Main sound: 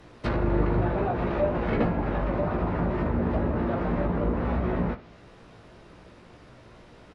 bus